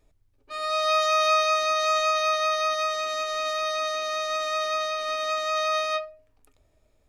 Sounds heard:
bowed string instrument, musical instrument, music